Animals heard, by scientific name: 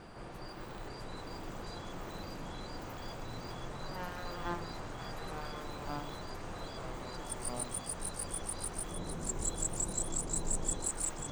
Poecilimon ornatus